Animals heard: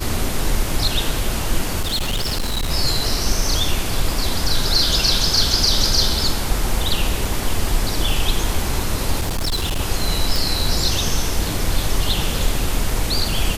Black-throated Blue Warbler, Ovenbird, Red-eyed Vireo